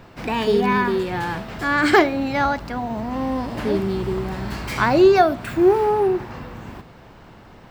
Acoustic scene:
cafe